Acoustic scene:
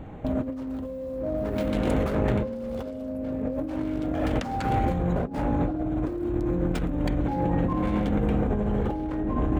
restaurant